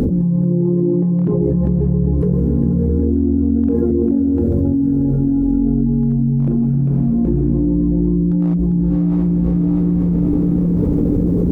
Dark Synth
Some Synth noises I made for a dark house remix.
Dark, elctronic, Cinematic, Free, Ambient, Operator